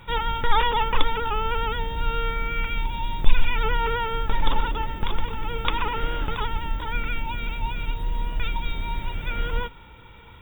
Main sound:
mosquito